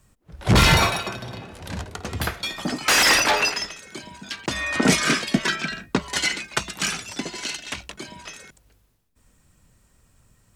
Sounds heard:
shatter, glass